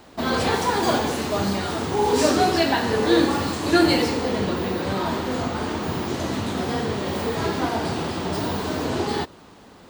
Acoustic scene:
cafe